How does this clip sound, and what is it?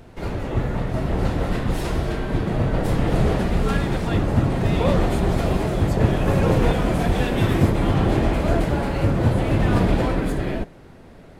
NYC Subway train, in transit, loud walla, noise, slowing down, honk
NYC_Subway train, in transit, loud walla, noise, slowing down, honk